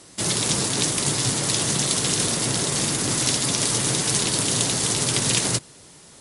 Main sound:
rain